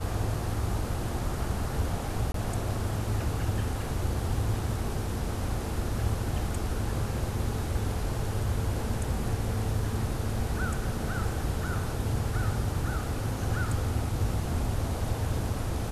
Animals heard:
American Crow